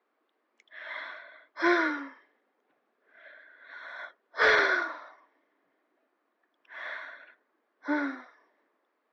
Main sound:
sigh